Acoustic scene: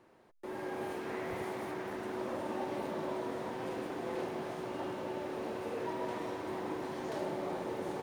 subway station